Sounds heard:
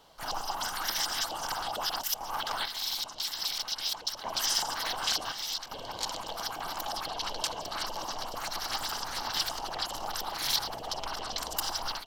liquid